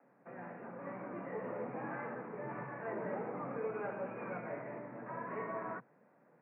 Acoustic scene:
cafe